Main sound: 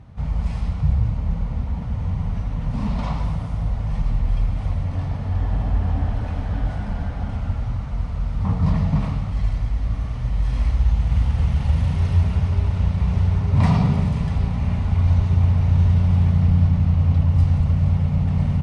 truck